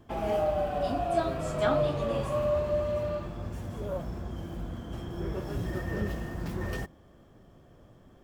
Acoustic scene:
subway